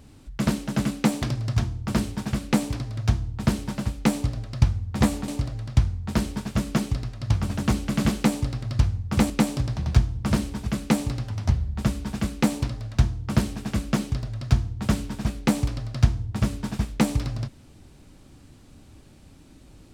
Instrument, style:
drum kit, latin